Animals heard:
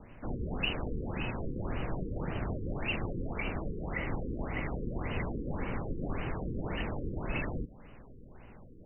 Common Bulbul